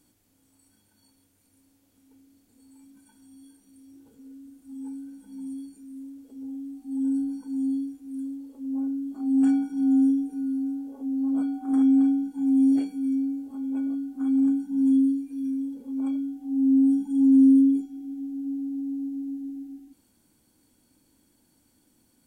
Tibetan bowl rubbing rim
Unusual sustained ringing reached by rubbing the Tibetan bowl rim.
bowl, field-recording